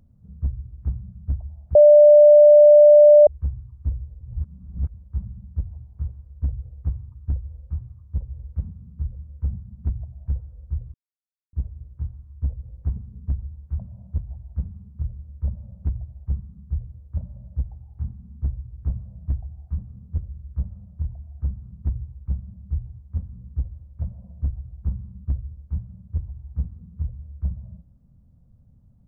A heartbeat sound I made, complete with some gurgling, blood-rushing sounds. Just uploaded a version without the gurgling, in case you prefer the way that sounds.
To make this, I took a kick-drum sample and a snare-drum sample, and made a loop of kick-snare, kick-snare, kick-snare, over and over. After that, I EQ'd out the more drum-like parts of each sample, added reverb to dull it, a chorus plugin and some compression to remove some of the drums' attack...basically processed the hell out of them.
To get the blood gurgling sound, I filled a water-bottle almost all the way full and turned it sideways, so I had a massive air-bubble floating around. I then tilted the bottle back and forth in front of my Blue Yeti USB condenser mic, so you could hear the air-bubble swishing. I had to be pretty gentle, because if you rock the horizontal bottle too much, the bubble moves too fast and makes a fake-sounding "gloomp."